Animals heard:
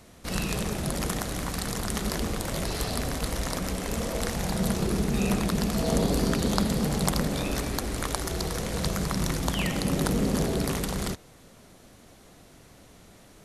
Common Yellowthroat, Veery